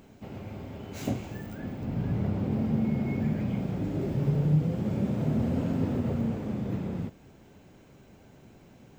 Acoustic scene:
bus